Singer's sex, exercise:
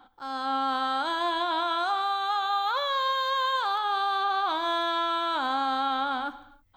female, arpeggios